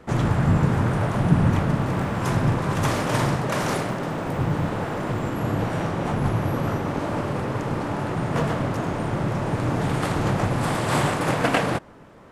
Mid range field recording of the area in front of the New York Times building in New York, taken next to the building on the corner of 8th Ave and West 40th St. Cars can be heard driving by, horns are honked, brakes are trodden etc. A sweeper vehicle features sometimes.
People can rarely be heard, as the recording was done at about 6 AM on a Saturday morning in March 2012.
Recorded with a Zoom H2, mics set to 90° dispersion.